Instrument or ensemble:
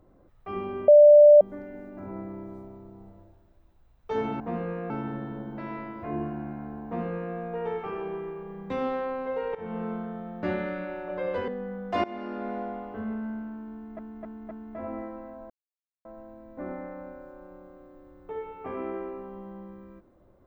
solo piano